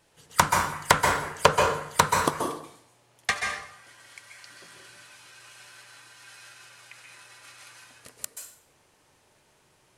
This is an oil sprayer being pumped and then sprayed into a pan.
oil, pump, sprayer